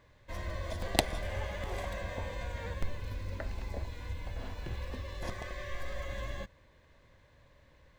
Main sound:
mosquito